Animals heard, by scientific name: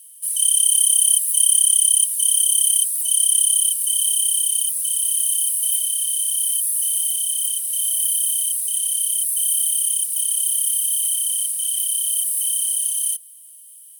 Phaneroptera nana